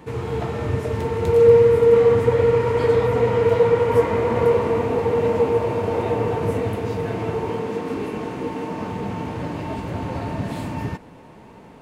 On the Hibiya line travelling from Hiroo to Roppongi on a Saturday afternoon. Subdued ambience. Recorded in May 2008 on a Zoom H4. Unprocessed apart from a low frequency cut.